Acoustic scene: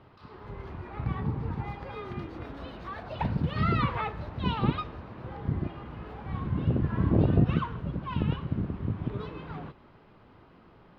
park